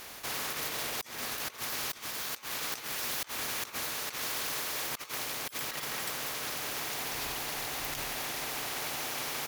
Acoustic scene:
kitchen